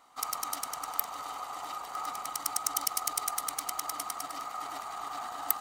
Rare 8mm film camera "quarz 1x8s". There are different fps modes and sound of cassete ejecting/embeding in the final.
Recorded with:
MBOX Pro audio interface.
AKG C414.
shutter, camera, historic, machine, soviet, vintage, film, 8mm, rachet, rickety, super8, russian, rare